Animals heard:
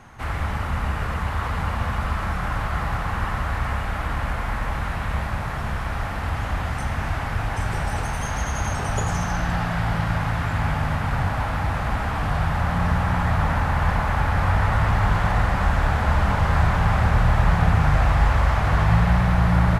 Downy Woodpecker